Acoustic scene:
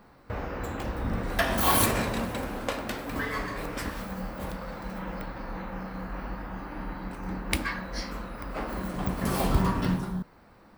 elevator